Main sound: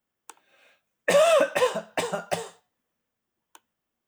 cough